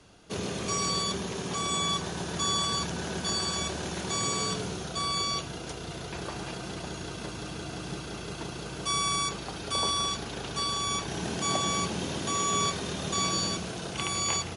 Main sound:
truck